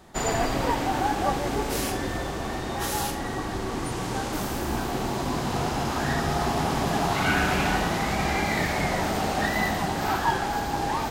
Ambiance in the streets of Copenhagen, near the Tivoli Park. You can hear people screaming at the attractions
ambiance, city, field-recording, streetnoise, summer